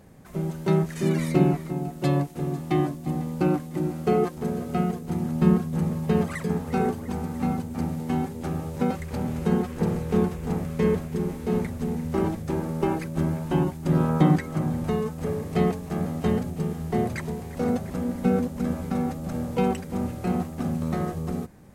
Spanish Guitar Loop
A somewhat Spanish sounding Acoustic Guitar Loop
acoustic, acoustic-guitar, classical, clean, guitar, loop, pluck, plucked, Spanish-guitar, string, strings